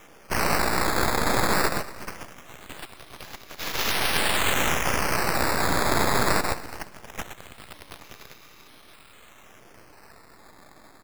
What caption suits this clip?
Ambience Spooky Electric Loop 02
An electric ambience sound to be used in sci-fi games, or similar futuristic sounding games. Useful for establishing a mystical spooky background atmosphere for building up suspense while the main character is exploring dangerous territory.
loop, gaming, sfx, games, futuristic, electronic, indiedev, soundscape, game, video-game, electric, ambient, gamedeveloping, atmosphere, gamedev, cinematic, ambience, horror, videogames, sci-fi, drone, spooky, indiegamedev, dark